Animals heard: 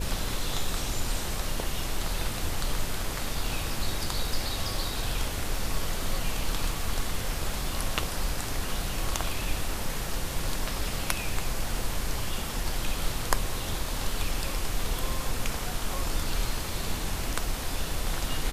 Blackburnian Warbler, Ovenbird, Red-eyed Vireo